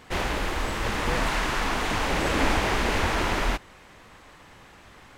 hummingbird-at-feeder
Recorded 08/16/06 at 7:55 AM, at a hummingbird feeder, near the tiny town of Good Hart in Northern Michigan. I placed two Behringer measurement microphones with wind screens extremely close to a hummingbird feeder. You hear the beating of the birds wings and also its extremely quick chirping. I think these were Ruby Throated hummingbirds. My field guide said they don't live that far north, but they certainly didn't look anything like any other kind of hummingbird. I used a Marantz PDM660. No processing of any kind. Oh, yeah, there is a little thing called Lake Michigan in the background. A very peaceful day it was, I must say!
hummingbird, field-recording